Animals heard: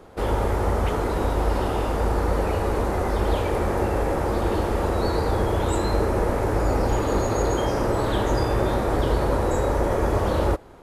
Common Grackle, Eastern Wood-Pewee, Red-eyed Vireo, Red-winged Blackbird, Song Sparrow